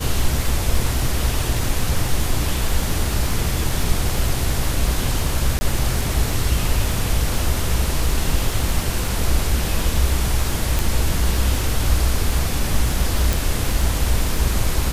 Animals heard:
Red-eyed Vireo